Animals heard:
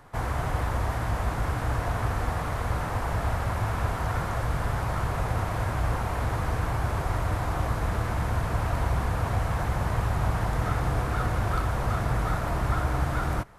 American Crow